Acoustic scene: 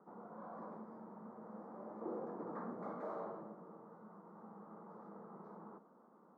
elevator